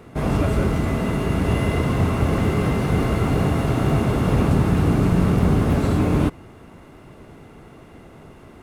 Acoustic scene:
subway